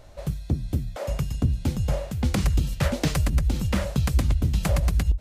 street song sound loop sample
hop, disko, beat, lied, dance, RB, Dj, loop, sample, sound, hip, rap, song